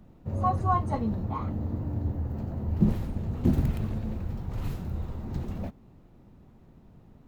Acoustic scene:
bus